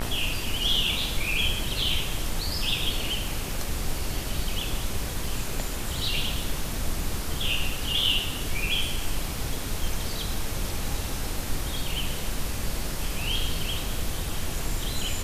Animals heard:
Black-and-white Warbler, Red-eyed Vireo, Scarlet Tanager